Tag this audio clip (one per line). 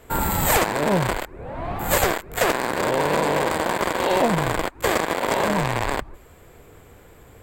dental
dentist
gargling
pain
teeth
tooth